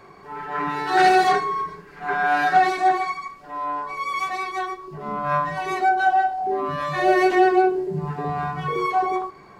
Cello in electroacoustic music
This is a recording made in a rehearsal session for an electroacoustic orchestra, where cello is played and the resulting sound is morphed.
electro-acoustic, staccato